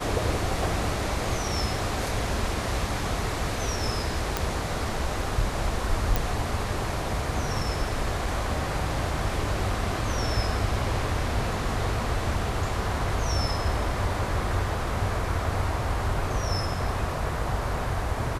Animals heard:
Red-winged Blackbird